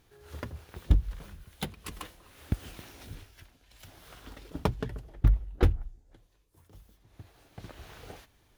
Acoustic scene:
car